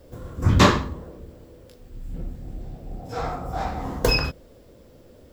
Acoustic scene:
elevator